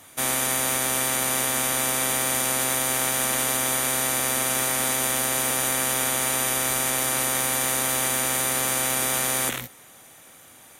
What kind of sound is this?
Broken optical drive spinning up and making glitchy noises.
broken-computer, computer, failure, field-recording, glitch, hum